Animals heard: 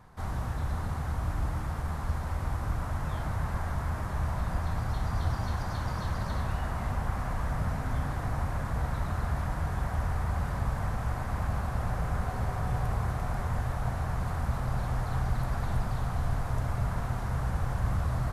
Ovenbird